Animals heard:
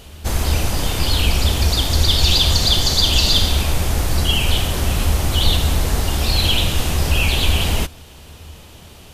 Indigo Bunting, Ovenbird, Red-eyed Vireo